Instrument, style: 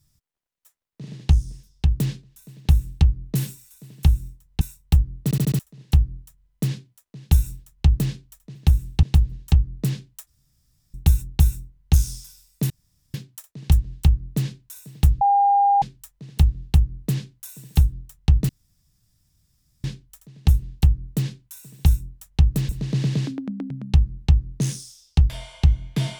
drum kit, rock